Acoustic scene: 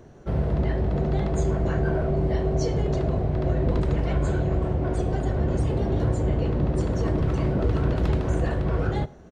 bus